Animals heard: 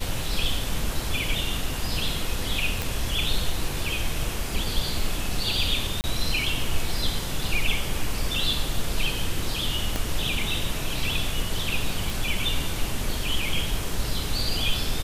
Eastern Wood pewee, Red-eyed Vireo